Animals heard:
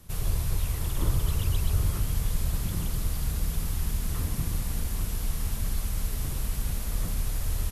Eurasian Skylark